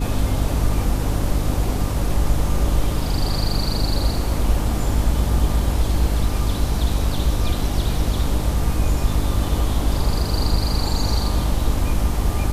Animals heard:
Black-capped Chickadee, Blackburnian Warbler, Hermit Thrush, Ovenbird, Pine Warbler